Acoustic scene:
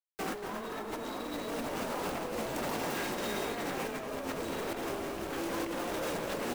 subway station